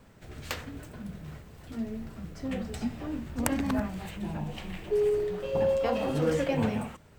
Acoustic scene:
elevator